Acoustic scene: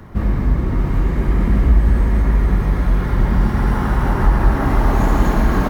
car